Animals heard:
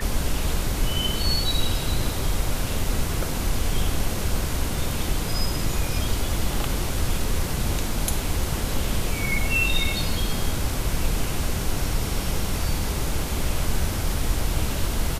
Black-throated Green Warbler, Hermit Thrush